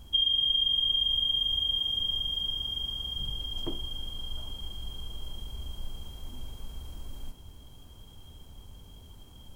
Bell Glocke
a ritual bell from Osaka, Japan. used in religious moments like burials .
Bell, buddhism, temple